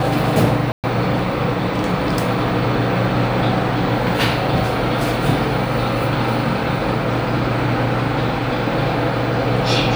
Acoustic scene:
elevator